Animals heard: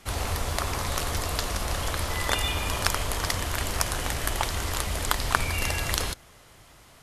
Wood Thrush